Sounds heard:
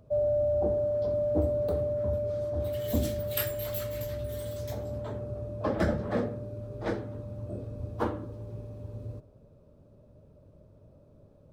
bell ringing, door open close, footsteps, keychain